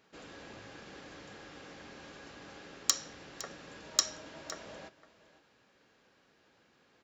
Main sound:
valve